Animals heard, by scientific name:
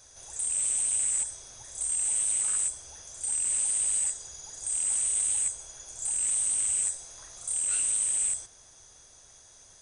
Boana albomarginata, Leptodactylus notoaktites, Phyllomedusa distincta